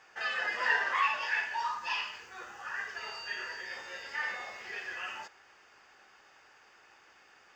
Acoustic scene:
crowded indoor